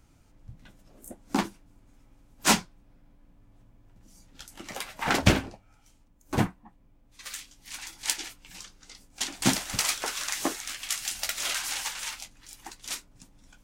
rummage drawers papers books
Someone rummaging through drawers and papers, looking for something.
Recorded with a Blue Yeti mic, using Audacity.